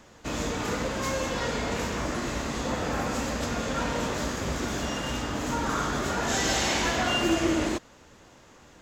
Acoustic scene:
subway station